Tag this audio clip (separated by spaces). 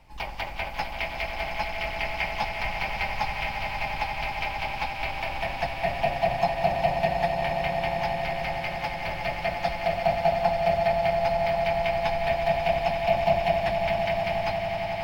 spatial bottle panning beatbox